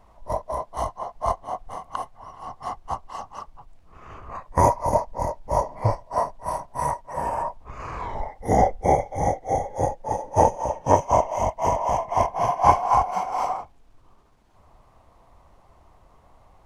Monstrous Laugh
creepy, disturbing, evil, evil-laugh, evil-laughing, ghostly, haunting, horror, laughing, scary, scary-laugh, villain-laugh